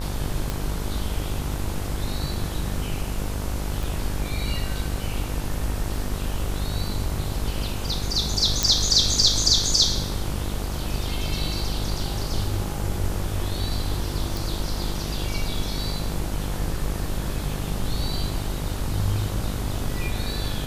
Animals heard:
Hermit Thrush, Ovenbird, Red-eyed Vireo, Wood Thrush